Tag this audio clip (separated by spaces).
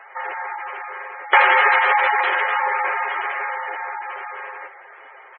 drums one-shot snare